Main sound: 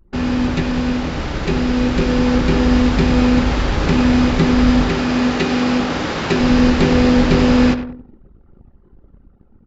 slide rail